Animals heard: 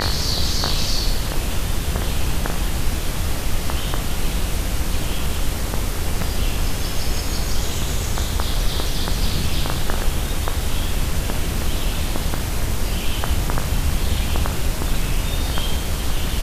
Blackburnian Warbler, Hermit Thrush, Ovenbird, Red-eyed Vireo